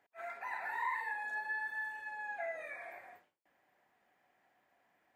Fair poultry Barn chick rost various-007
Fair Poultry Barn Various chickens and rooters crowing and making noise.
Chickens, Roosters, Crow, Field-Recording, Morning